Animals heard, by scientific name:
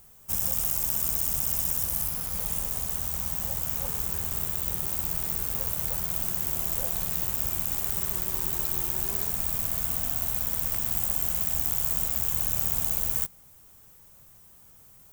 Conocephalus dorsalis